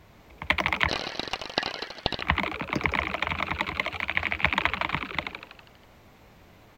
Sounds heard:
keyboard typing